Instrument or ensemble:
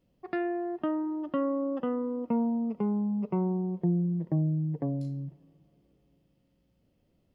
electric guitar